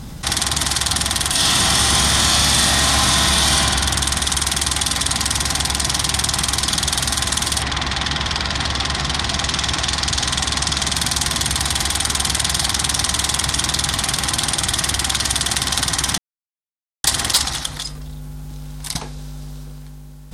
Projector sound 2
This is the audio recording of an 8mm super8 projector which includes start up and switch off.
film, projector, reel